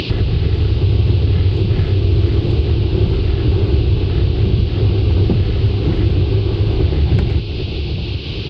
Ride in the passenger wagon at night. The train passes a waypoint arrow. Snoring passengers.
Recorded 30-03-2013.
XY-stereo.
Tascam DR-40, deadcat